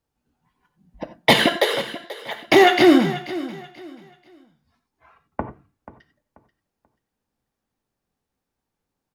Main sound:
throat clearing